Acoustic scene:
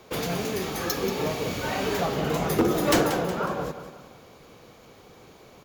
cafe